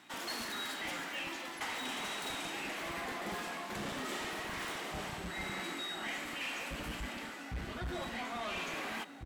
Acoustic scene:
subway station